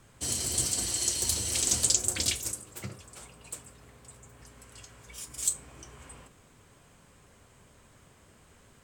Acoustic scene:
kitchen